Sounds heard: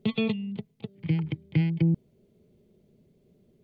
electric guitar, guitar, plucked string instrument, musical instrument, music